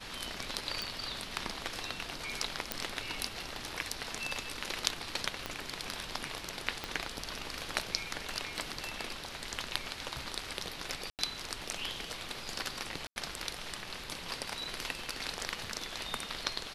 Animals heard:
Apapane, Iiwi